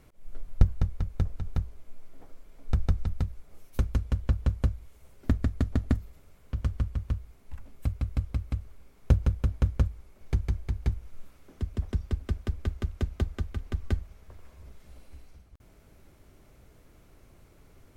tapping on glass
Different sounds of me tapping on a glass table.
glass, knock, knocking, tap, tapping